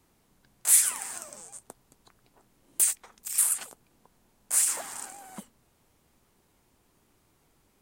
sucking teeth
suck, teeth